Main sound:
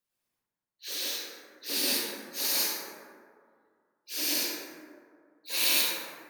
sniff